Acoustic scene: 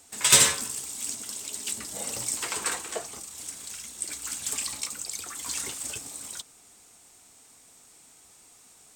kitchen